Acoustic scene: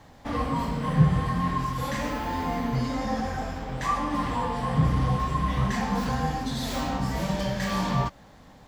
cafe